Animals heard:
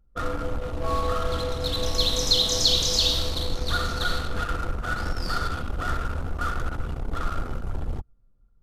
American Crow, Eastern Wood pewee, Ovenbird